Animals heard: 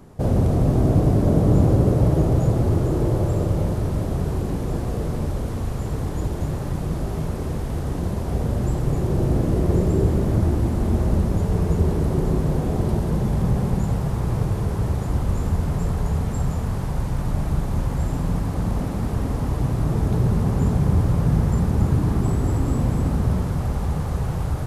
Black-capped Chickadee